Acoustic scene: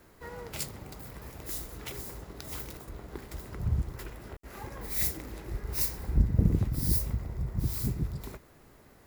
residential area